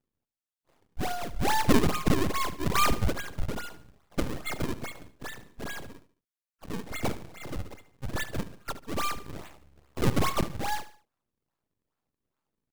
Whistle Project
Whistling with a few effects